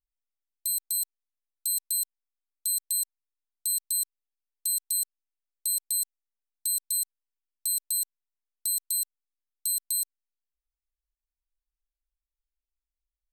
Sound of the alarm